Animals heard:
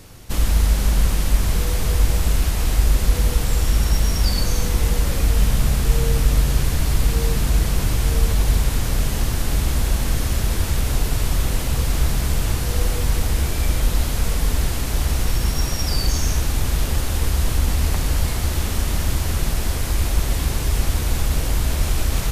Black-throated Green Warbler